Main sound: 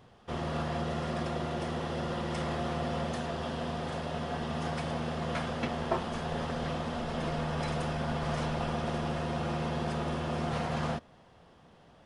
jackhammer